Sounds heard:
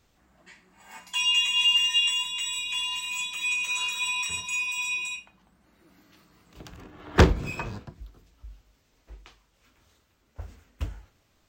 bell ringing, window open close